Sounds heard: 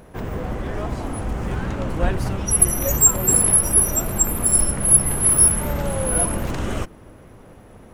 car, motor vehicle (road), vehicle